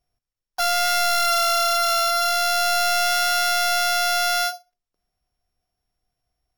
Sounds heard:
trumpet, brass instrument, musical instrument, music